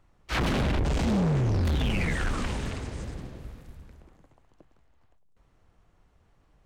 large alien structure exploding.